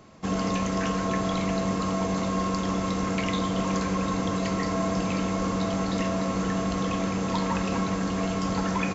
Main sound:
pump